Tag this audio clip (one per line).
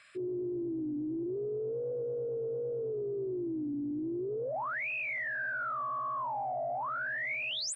submarine
analog
telemetry
old
sine
scifi
circuits
vintage
frequencies
retro
electronic
oscillator
wave
sci-fi